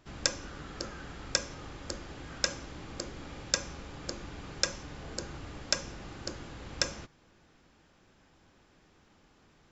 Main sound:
valve